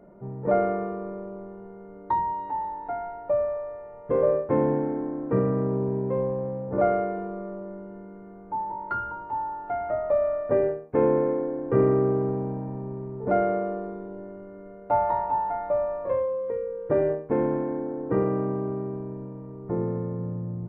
Street Gospel Hip Hip Piano - 75bpm - Bbmaj
bright, cool, gospel, happy, hip-hop, hiphop, jcole, keys, lo-fi, lofi, loop, lupe, miguel, piano, smooth